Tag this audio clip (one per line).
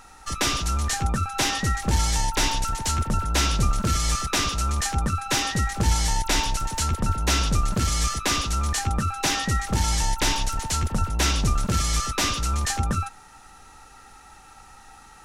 atmosphere
beat
beats
breakbeats
chill
distorsion
dj
downbeat
electro
elektro
fun
glitch
glitchy
gritty
hard
hiphop
jam
loop
minilogue
monotribe
ms20
oizo
phat
producer
programmed
rhytyhm
synth
techno